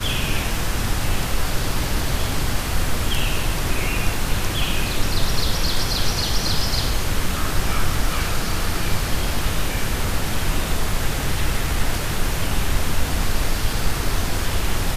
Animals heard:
American Crow, American Robin, Ovenbird